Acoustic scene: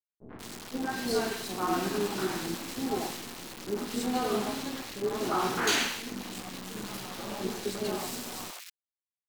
cafe